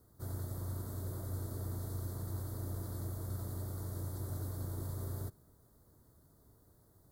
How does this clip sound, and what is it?
Have you ever been inside a computer room, where a few computers are turned on?
This sound clip is meant to be the kind of sound you'd hear in such a room.
This sound was made using my own computer, but also my fridge and the fan in my bathroom.
computer, layered-recording, server, loop